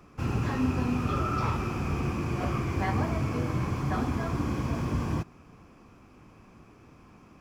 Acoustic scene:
subway